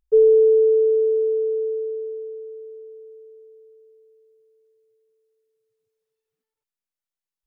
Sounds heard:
keyboard (musical), musical instrument, music